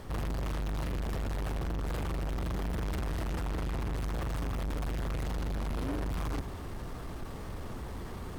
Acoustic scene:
bus